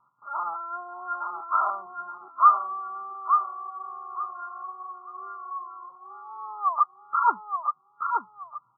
I was making a short film and needed a specific sound effect, so I recorded myself trying to push something that's too heavy. It also can be used for someone who's trying to open something shut tight. I also added a scream because the character on my short fell after trying to pull, so you can use that too if you want :)
force, grunt, grunts, pull, pulled, pulling, push, pushing, struggle, struggling